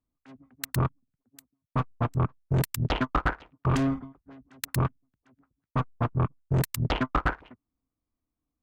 Massive Loop -49
An weird experimental loop with a minimal and melodic touch created with Massive within Reaktor from Native Instruments. Mastered with several plugins within Wavelab.
drumloop, experimental, minimal, 120bpm, loop